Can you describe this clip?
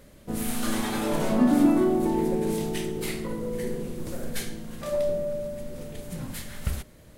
chinese music guzheng02
chinese traditional music recorded in Suzhou